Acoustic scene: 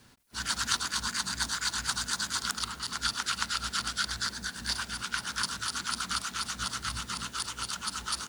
restroom